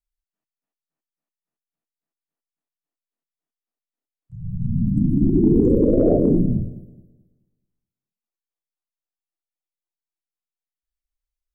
140 bpm ATTACK LOOP 1 ELEMENT 9 mastererd 16 bit
140bpm, beat, drumloop, techno